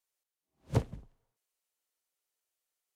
VS Short Whoosh 4
Short Transition Whoosh. Made in Ableton Live 10, sampler with doppler effect.
fast, video, swish, transition, swoosh, fx, sfx, whoosh, foley, short, effect, game, sound, woosh